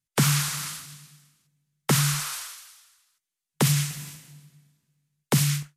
SNARE (EDM)
This is a decent snare I made on my own using a bunch of presets in FL Studio. I mixed and modified them in my own way.
pryda, edm